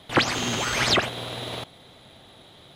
Sweeping the shortwave dial -- noise & tones filtered by changes in radio frequency.